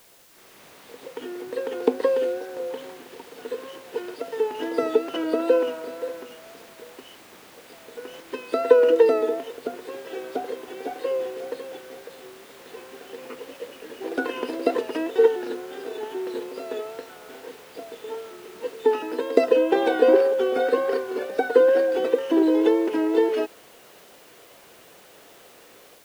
Charango improv
Very quiet Charango (small Andean stringed instrument) improvisation.
charango, improvisation, plucked, string